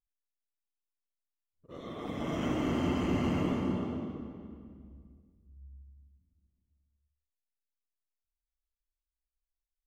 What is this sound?
Monster growl Reverb
Here is the same monster growl but with reverb applied using Avid Space in Protools for a monster growl to sound as if it is in a cave.
If you use this I would for you to send me your work!
Growl, Monster, Roar, Creature